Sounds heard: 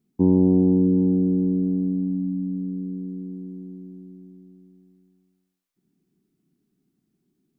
bass guitar, guitar, plucked string instrument, musical instrument, music